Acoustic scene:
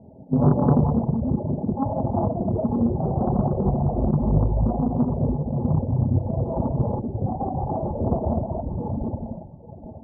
bus